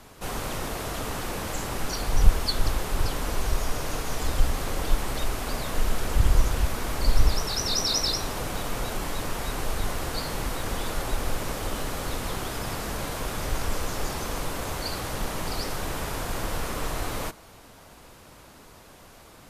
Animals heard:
Dusky Flycatcher, MacGillivray's Warbler